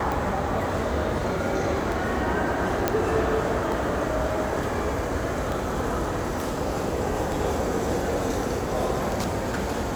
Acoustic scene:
crowded indoor